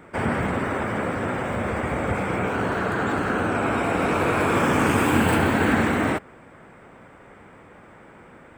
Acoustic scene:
street